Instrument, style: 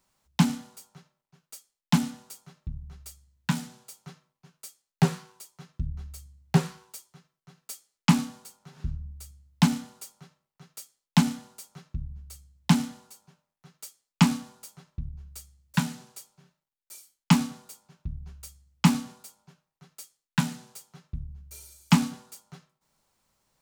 drum kit, country